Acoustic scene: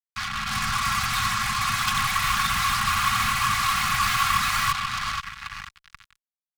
residential area